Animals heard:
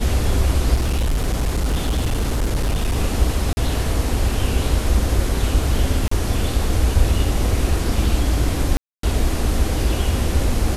Red-eyed Vireo